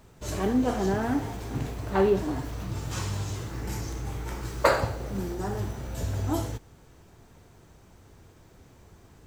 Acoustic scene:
restaurant